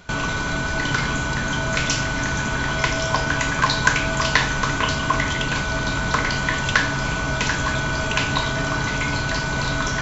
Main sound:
pump